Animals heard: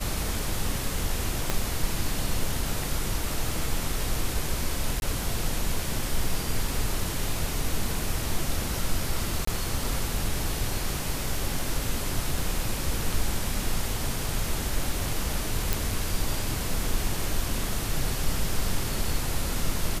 Black-throated Green Warbler